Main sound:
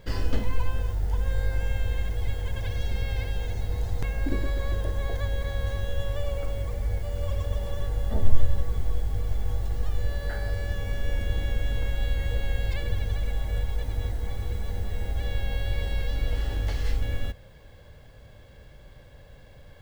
mosquito